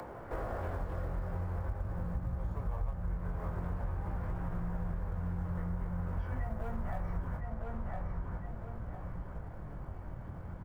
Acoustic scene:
subway